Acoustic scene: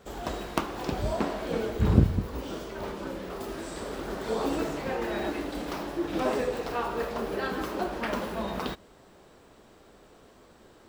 subway station